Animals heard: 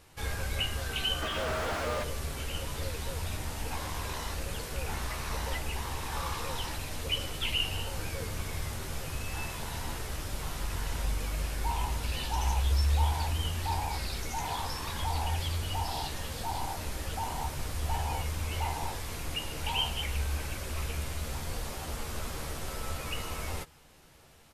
Common Bulbul, Ring-necked Dove